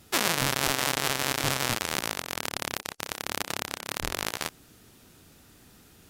Engine sound from circuit bent toy
circuit, bending, circuitbending